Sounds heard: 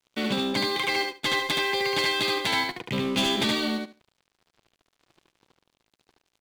electric guitar, guitar, plucked string instrument, musical instrument, music